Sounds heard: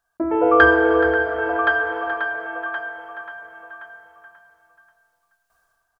piano, keyboard (musical), musical instrument, music